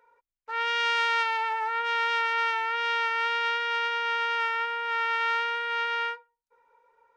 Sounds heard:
trumpet, brass instrument, musical instrument, music